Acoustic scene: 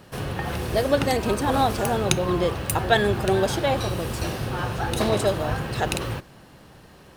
restaurant